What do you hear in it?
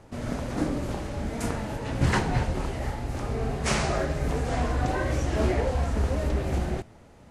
baby birth walkingin2hospital
Sounds from the hospital during the birth of a baby, I will return to update descriptions
field-recording, hospital